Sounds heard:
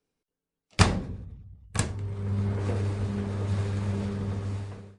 engine